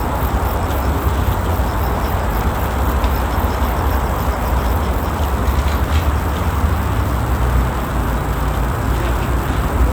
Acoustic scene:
park